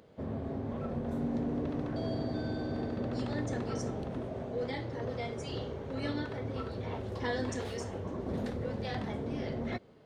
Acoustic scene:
bus